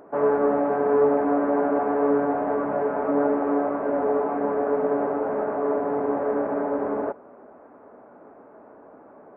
Dark Ambient 017
atmosphere, soundscape, ambience, dark, ambient, background, atmos, background-sound